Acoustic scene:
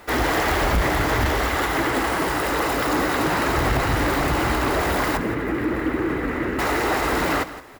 park